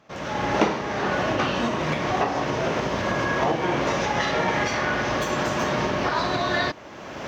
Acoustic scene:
crowded indoor